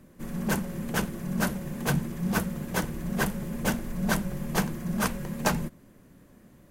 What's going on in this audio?
Inkjet printer: Print multiple pages.